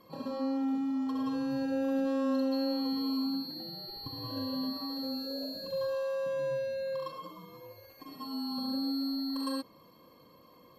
Strange animals
Alien bovines mooing weirdly. Sample generated using a Clavia Nord Modular and then processed with software.
Animal, Noise, Alien, Futuristic, Weird, Strange, Bizarre, Sci-fi, Electronic